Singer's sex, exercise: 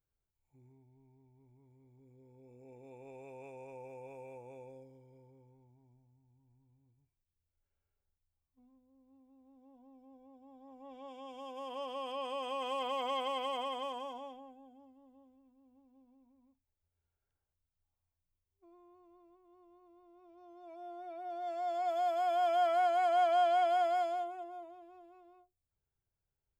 male, long tones